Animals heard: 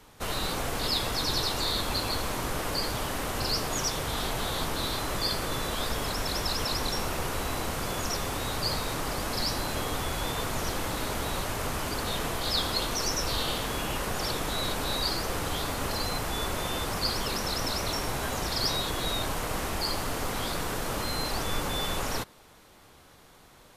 Dusky Flycatcher, Fox Sparrow, Green-tailed Towhee, MacGillivray's Warbler, Mountain Chickadee